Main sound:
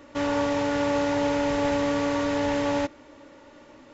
fan